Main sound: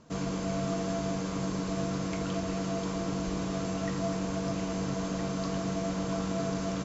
pump